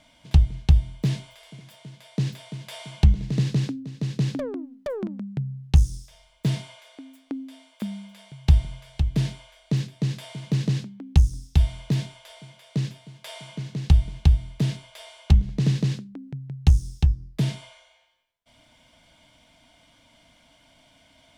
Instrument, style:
drum kit, rock